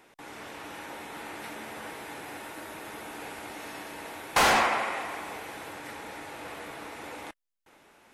Sound of hydraulic lifter (Jungheinrich) go back - down.